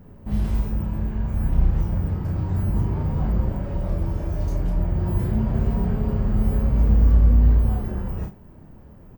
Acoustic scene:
bus